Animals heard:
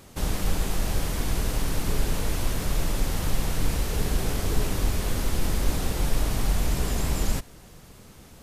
Black-and-white Warbler